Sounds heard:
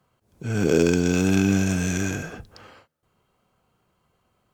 human voice